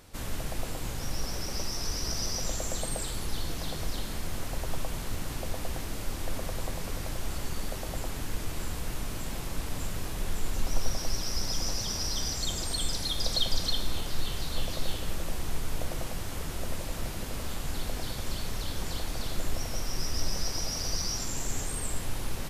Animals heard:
Blackburnian Warbler, Ovenbird, Yellow-bellied Sapsucker